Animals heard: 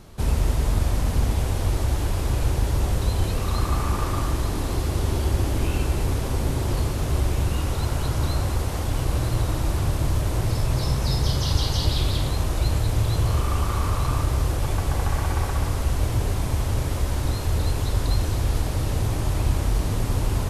American Goldfinch, Northern Waterthrush, unidentified bird